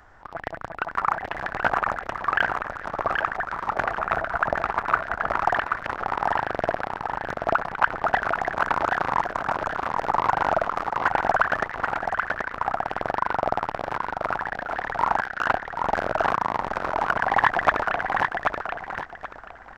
LIQUID PLASTIC
sound created using a sampler and effects